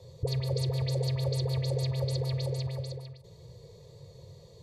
KOUDSI Linda 2015 2016 strangemachine
*You hear the distant sound of a machine and try to avoid it, maybe it can harm you... or it can make you disapear. You forgot to bring weapons with you and all you can find on this planet are silver colored stones and sand… You have to play it safe.*
For this sound, I generate a tone with a sinusoidal waveform. I also applied effects (Wahwah, Fade out) and changed the speed and pitch. Everything was made on Audacity.
Description du son :
V’’ : Itération varié
1) Masse: groupe nodal c’est-à-dire plusieurs sons complexes.
2) Timbre harmonique: son riche en harmoniques, brillant
3) Grain: le son est lisse car le son de base est une fondamentale pure (sinusoïde).
4) Allure: il comporte un léger vibrato car il y a une modulation périodique du son, c’est-à-dire que la hauteur du son autour de sa tonalité varie.
5) Dynamique: l’attaque du son est brute, le son débute directement sans fondu d’ouverture.